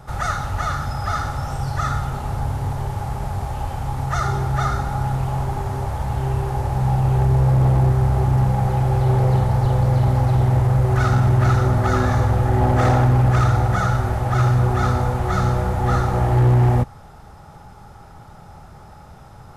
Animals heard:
American Crow, Common Yellowthroat